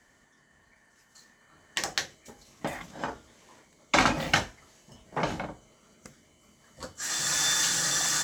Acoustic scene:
kitchen